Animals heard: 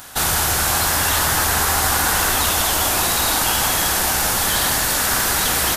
Black-capped Chickadee, Red-eyed Vireo